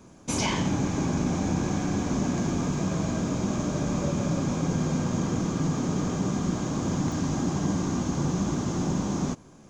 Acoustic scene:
subway